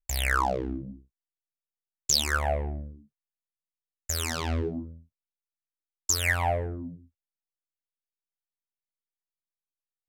Nothing,but an acid like sound designed randomly using Modular synth,on Caustic 3.
caustic, modular-synth, phaser